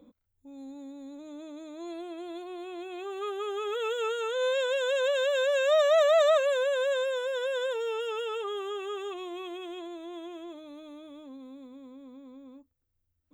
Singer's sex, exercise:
female, scales